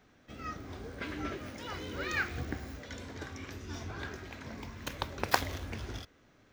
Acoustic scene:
park